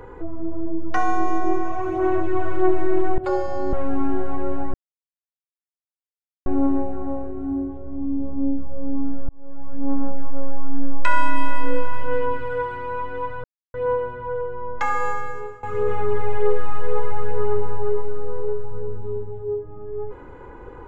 late bells
Hopefully these bells will protect us during the night.
Made with Grain Science app, edited with WavePad.